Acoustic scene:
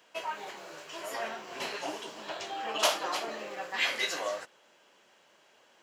crowded indoor